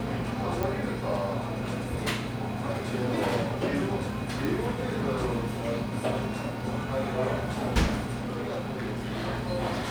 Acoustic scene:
crowded indoor